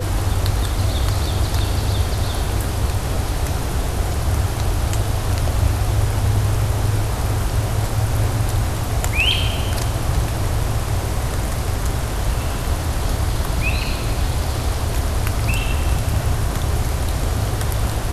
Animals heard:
Great Crested Flycatcher, Ovenbird